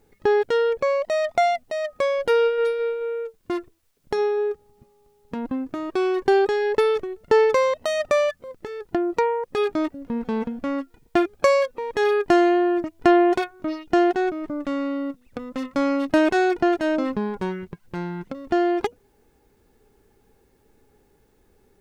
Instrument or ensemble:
acoustic guitar